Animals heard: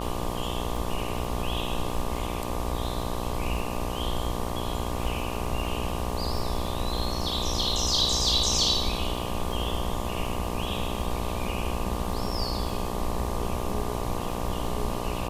Eastern Wood pewee, Ovenbird, Red-eyed Vireo, Scarlet Tanager